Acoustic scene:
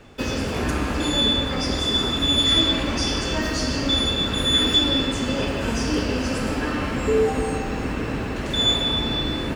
subway station